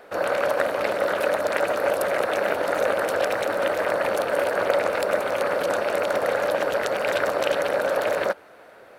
Heater sausages with bubbling water
heater, hotdog